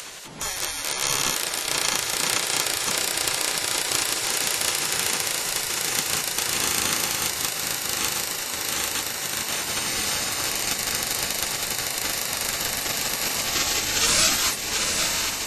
Squeaky Door
My 100 year old pantry door opening and closing, recorded using an Olympus VN-6200PC digital voice recorder. This is an unedited file. It is very squeaky!
door, hinge, squeak, squeaking, squeaky-door